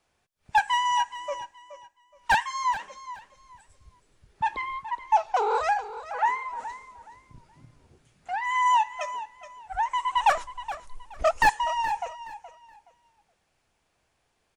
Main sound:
cat meow